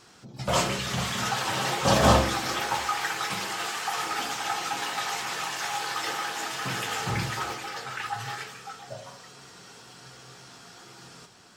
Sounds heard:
toilet flushing